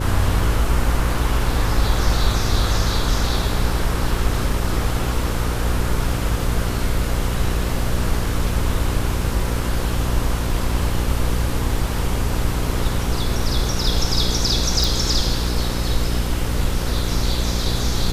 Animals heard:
Ovenbird